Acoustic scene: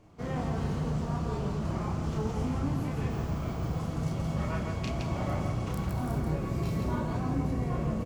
subway